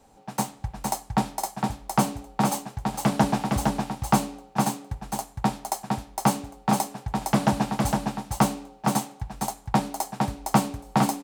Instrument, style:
drum kit, funk